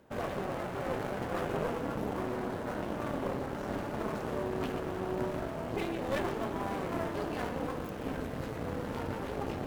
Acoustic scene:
crowded indoor